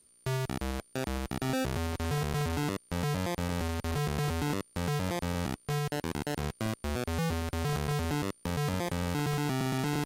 Warndo Equals Love Pattern 1
8bit, cheap, chiptunes, drumloops, gameboy, glitch, nanoloop, videogame